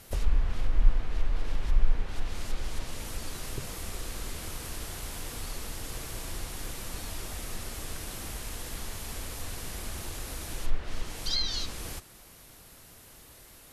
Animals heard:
Hawaii Amakihi